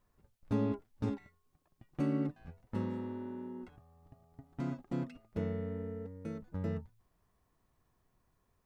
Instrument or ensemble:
acoustic guitar